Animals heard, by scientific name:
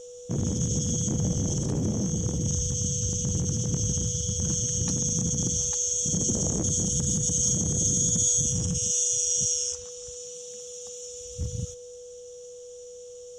Cicada barbara